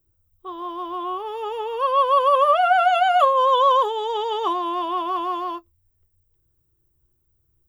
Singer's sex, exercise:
female, arpeggios